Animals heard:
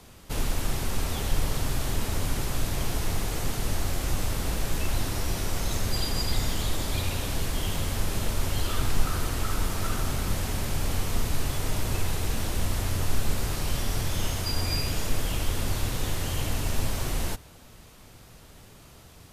American Crow, Black-throated Green Warbler, Blackpoll Warbler, Scarlet Tanager